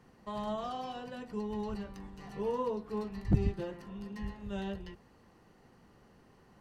Playing the guitar 2 (authentic)
Recorded in Agadir (Morocco) with a Zoom H1.
play, music, Morocco, authentic, distance, street, Agadir, ambience, guitar, Arabic